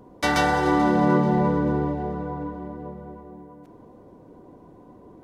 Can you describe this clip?
A short fanfare to play when a task is finished successfully. 3 of 3